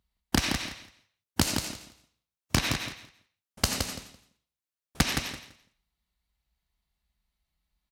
CLARKS BIG Punches Hits Impacts extreme compression
A series of similar sounding huge hits, thrown through camelcrusher (RIP)
punch, impact